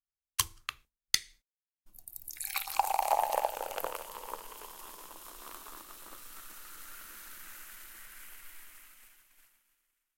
Opening can pouring
pouring, coke, pour, opening, open